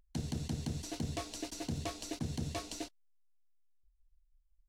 14 ca amen
chopped amen break semitone down